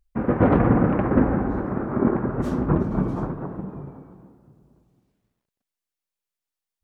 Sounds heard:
thunder, thunderstorm